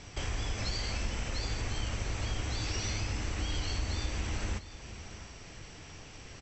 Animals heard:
American Goldfinch